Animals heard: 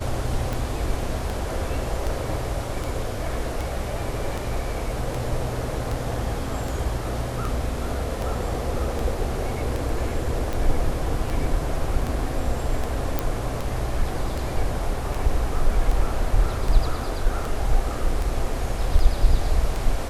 American Crow, American Goldfinch, Red-winged Blackbird, White-breasted Nuthatch